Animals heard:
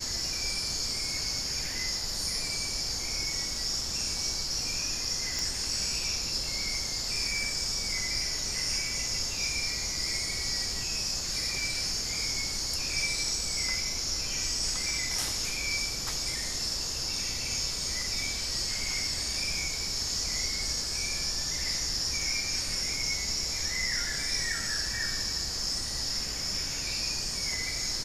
Buff-throated Woodcreeper, Hauxwell's Thrush, unidentified bird